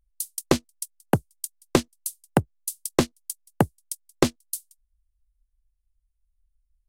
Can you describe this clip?
SimpleBeat97bpmVar1
This is a very basic beat which has some kind of nice groove. I left it rather dry so you can mangle it as you please.
97-bpm, beat, drum, drums, dry, groove, simple, variations